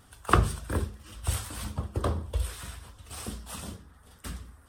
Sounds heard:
footsteps